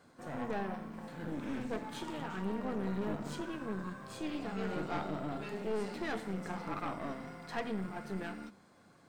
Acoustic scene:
crowded indoor